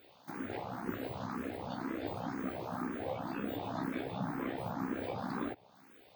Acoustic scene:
bus